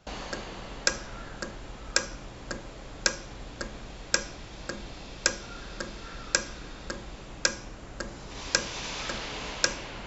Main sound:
valve